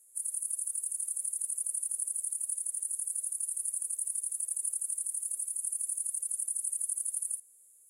Grasshopper "singing" or chirping on an open field north of Cologne, Germany. Typical summer sound. Vivanco EM35 on parabolic dish with preamp into Marantz PMD 671. Background traffic humming filtered.